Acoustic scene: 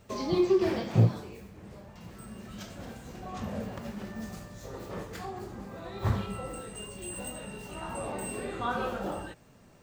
cafe